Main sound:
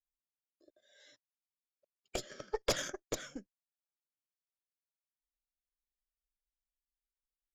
cough